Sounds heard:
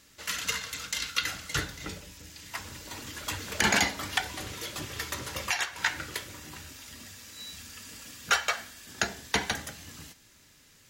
cutlery dishes, running water